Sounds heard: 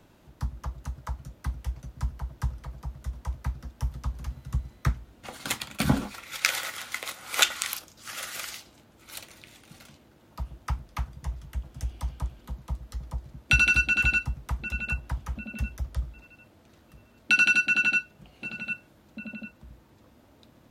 keyboard typing, phone ringing